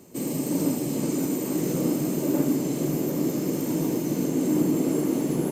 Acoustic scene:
subway